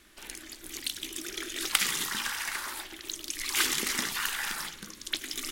Running water in a small sink at various speeds and intensities. Then filling up my hands with water and allowing it to splash down as if I were washing my face.
hands, wet, wash, porcelain, water, splash, face, running, sink, washing